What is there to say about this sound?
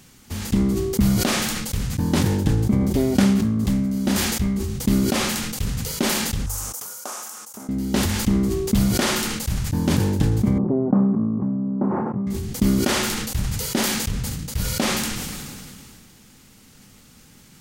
bass groove1
bass groove played by me, drums played by machine. Have fun ;-)
funk, bass